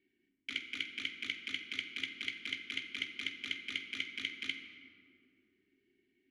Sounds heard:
camera, mechanisms